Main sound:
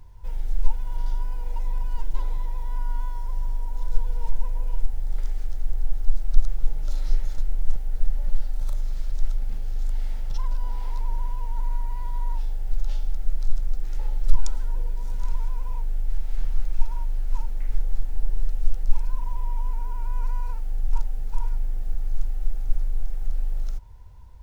mosquito